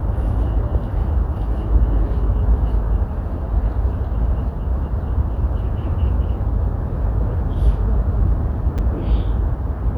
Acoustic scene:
park